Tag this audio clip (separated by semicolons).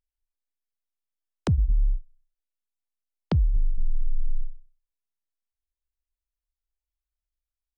kick; C5; bass